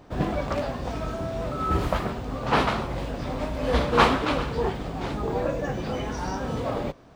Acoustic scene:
crowded indoor